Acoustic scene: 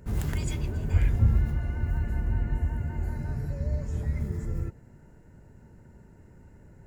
car